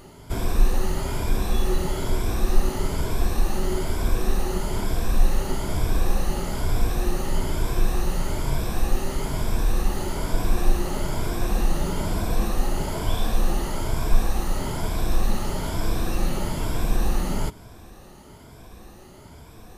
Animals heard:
Blue-headed Vireo, Hermit Thrush, Ovenbird